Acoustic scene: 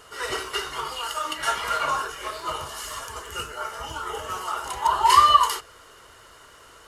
crowded indoor